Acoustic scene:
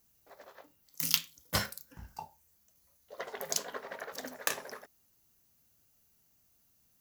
restroom